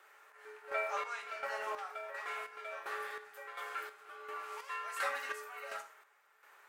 LS 32773 PH EthnicMusic
Traditional music performed by Igorot people.
I recorded this audio file in March 2015, in Tam-awan Village (Baguio, Philippines), while people from Igorot tribe were playing traditional music.
Recorder : Olympus LS-3.
Philippines, music, tribe, native, Field-recording, percussion, Tam-awan, Ifugao, traditional, Igorot, drum, gong, gongs, ethnic, tribal, drums, instruments, Baguio